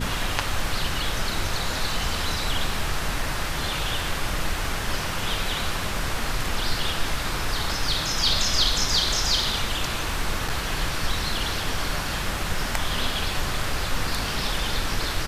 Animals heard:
Ovenbird, Red-eyed Vireo